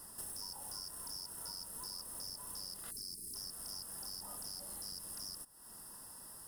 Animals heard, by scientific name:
Eumodicogryllus bordigalensis